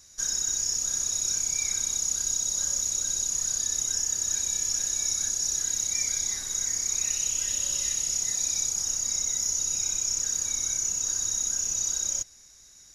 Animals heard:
Amazonian Trogon, Buff-breasted Wren, Buff-throated Woodcreeper, Goeldi's Antbird, Gray-fronted Dove, Hauxwell's Thrush, Plain-winged Antshrike, Spot-winged Antshrike, Striped Woodcreeper, White-bellied Tody-Tyrant